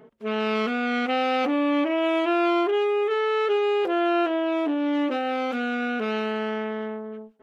Sax Tenor - A minor
Part of the Good-sounds dataset of monophonic instrumental sounds.
instrument::sax_tenor
note::A
good-sounds-id::6257
mode::harmonic minor
Aminor, good-sounds, neumann-U87, sax, scale, tenor